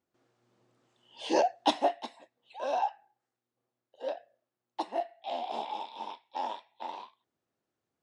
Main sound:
throat clearing